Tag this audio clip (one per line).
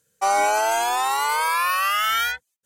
Rise
Sawtooth
Soar